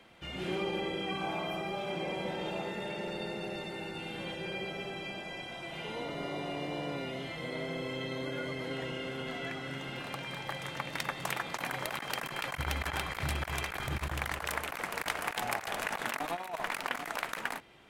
Public singing
This is a recording of a spanish folk group, made in Madrid (Plaza Mayor).
community, public